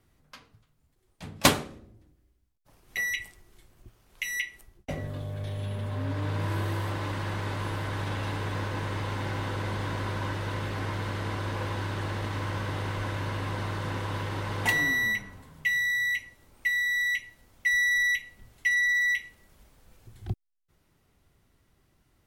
KitchenEquipment Microwave Mono 16bit
messing with the microwave